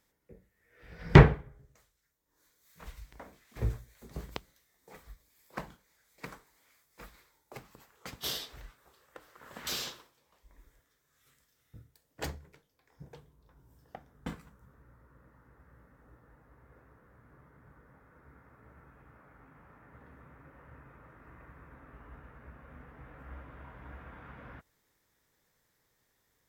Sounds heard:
footsteps, wardrobe drawer open close, window open close